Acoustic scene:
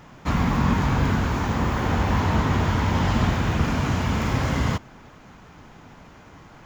street